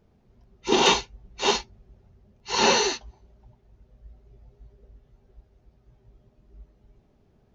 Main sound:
sniff